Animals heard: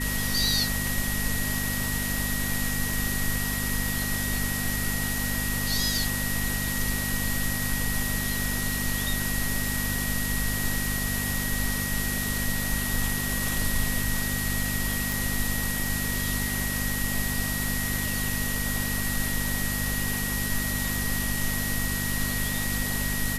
Eurasian Skylark, Hawaii Amakihi